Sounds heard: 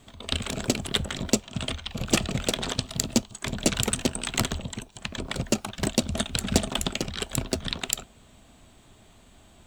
computer keyboard, keyboard (musical), musical instrument, music, typing, domestic sounds and home sounds